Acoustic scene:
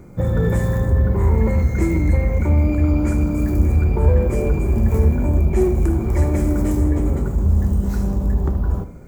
car